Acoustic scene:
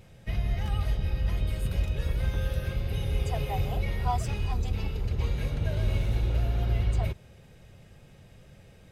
car